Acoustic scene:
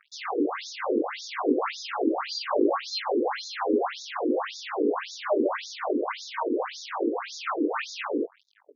subway